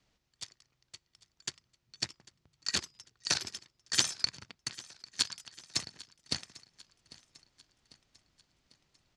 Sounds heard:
keys jangling, domestic sounds and home sounds